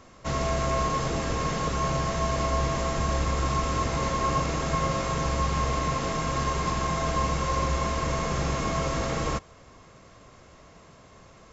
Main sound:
fan